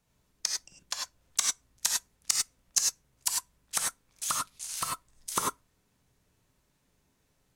sharp "tic" rhythm